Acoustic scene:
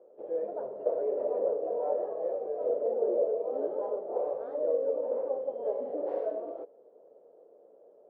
restaurant